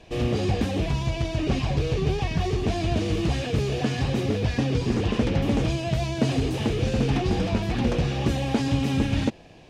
Wah Guitar Jam Part3
Live recording with guitarist Ajax
Jam, Wah, Guitar